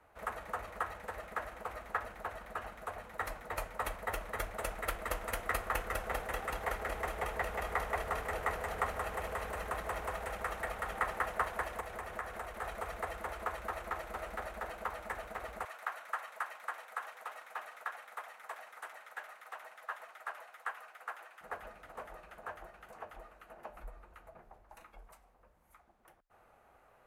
Porsche Allgaier 1957 12 hp
the sound of a Porsche Allgaier tractor from 1957 with 12 hp, recorded in a barn using a Roland R-05 recorder
old, Porsche, 1957, Allgaier, engine, tractor, sound-museum